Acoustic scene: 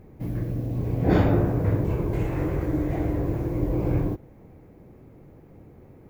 elevator